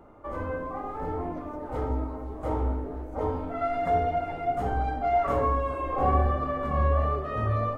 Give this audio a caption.
Recorded in the New Orleans French Quarter during early August 2017.
jazz, New, Orleans, street